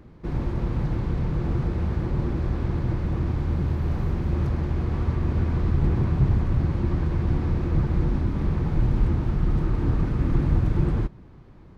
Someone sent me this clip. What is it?
HIGHWAY DRIVING exit idle IN LIGHT RAIN front
front pair of H2 in quad. Highway driving in light rain, exit with road thump(s), and then idle with light rain - no wipers. Toyota small car 100km down to 0. Windows shut but low level extraneous noise including plane passover.
automobile, car, drive, driving, engine, highway, idle, interior, light-rain, motor